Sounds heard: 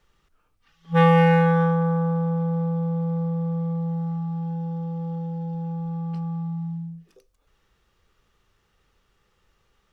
wind instrument and woodwind instrument, musical instrument, music